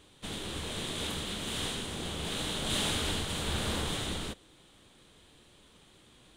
Rainstorm against windows
A rainstorm battering against the windows and roof of a conservatory with water dripping from a leak in the roof.
Recorded on a ZOOM H4n
Conservatory, Dripping, Glass, House, Rain, Storm, Weather, Window